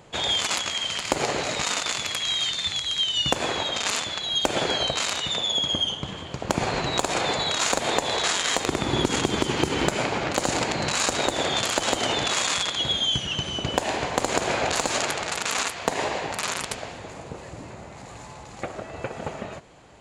Here is a firework show sound effect. Recorded on July 4th 2020.
Enjoy!